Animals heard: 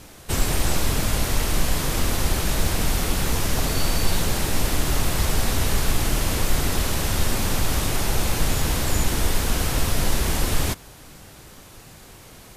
Black-and-white Warbler, Black-throated Green Warbler, Golden-crowned Kinglet